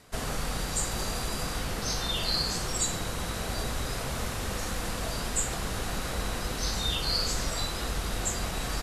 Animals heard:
Orange-billed Nightingale-Thrush